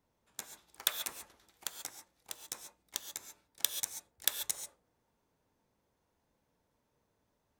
Hole Punching a Paper
Hole, Paper, Punching